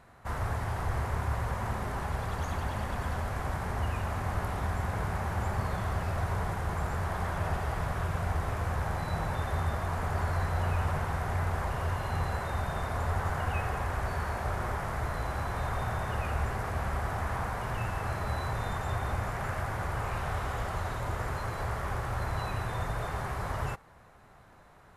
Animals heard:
Baltimore Oriole, Black-capped Chickadee